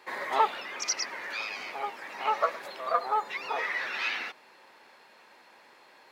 Canada geese recorded this morning at Hanningfield Reservoir, Essex, UK. Can also hear black-headed gulls, pied wagtail, mallard, common pheasant, song thrush and Eurasian coot. The birds can be heard on the water and taking to the air. Several groups of birds at varying distances from the recordist.
Recorded with a Sennheiser K6/ME66 microphone attached to a Zoom H5. Edited with Audacity, high pass filter applied.
birds, canada-geese, canada-goose, geese, goose, nature, wildfowl